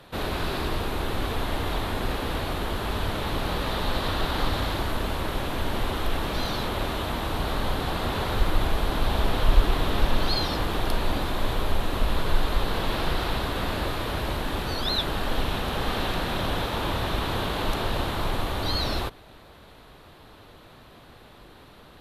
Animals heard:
Hawaii Amakihi